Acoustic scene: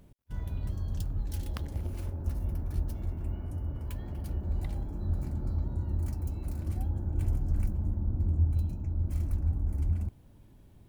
car